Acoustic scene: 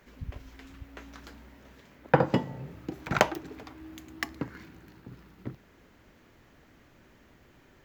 kitchen